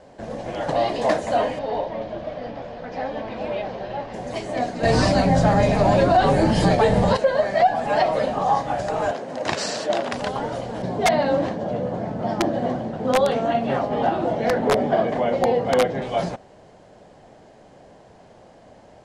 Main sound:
speech